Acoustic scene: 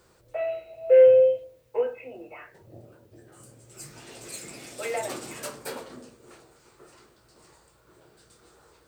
elevator